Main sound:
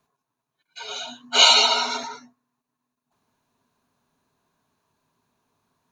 sigh